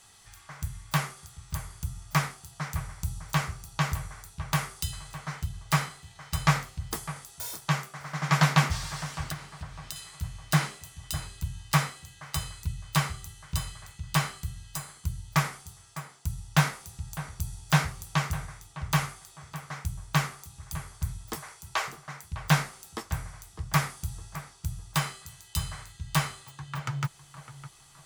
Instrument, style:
drum kit, funk